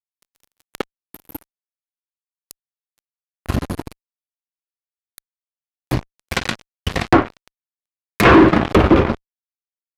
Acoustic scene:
kitchen